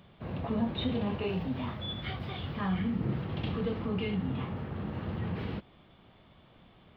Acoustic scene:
bus